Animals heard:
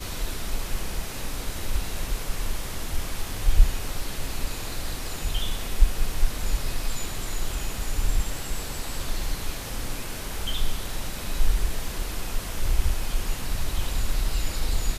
Golden-crowned Kinglet, Mountain Chickadee, Red-breasted Nuthatch, Western Tanager, Yellow-rumped Warbler